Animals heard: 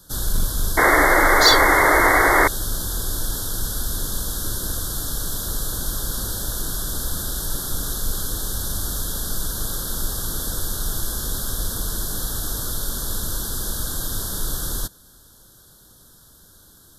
Hawaii Amakihi